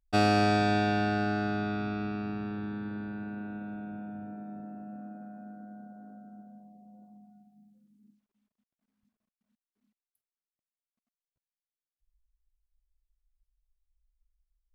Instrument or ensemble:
harpsichord